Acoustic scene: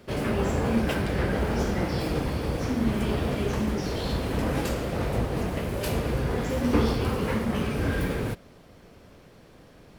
subway station